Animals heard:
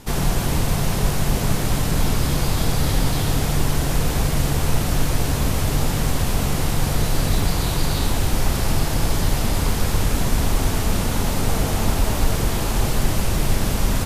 Ovenbird